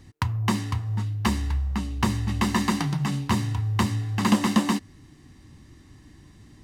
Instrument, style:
drum kit, rock